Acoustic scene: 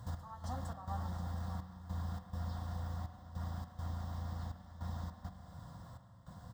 car